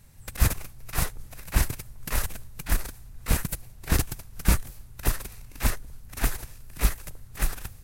snow footsteps
Some walking in the snow. Loops seamlessly. Recorded with a Roland Edirol R-09HR and edited in Adobe Audition.
feet, snow